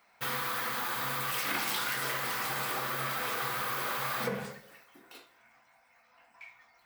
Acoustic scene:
restroom